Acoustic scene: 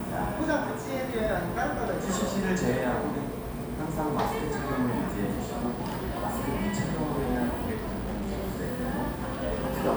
cafe